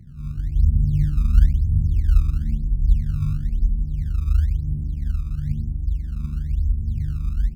Dark Sci-Fi Wind
Short dark noise background for sci-fi hallways, space ships, etc.
wind, dark, synth, sci-fi, atmosphere